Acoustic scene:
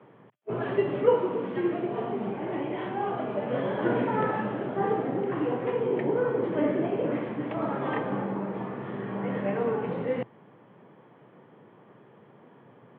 cafe